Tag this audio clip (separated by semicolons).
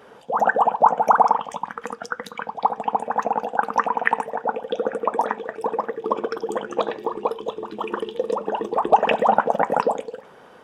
bubble; bubbling; liquid; splashing; straw; water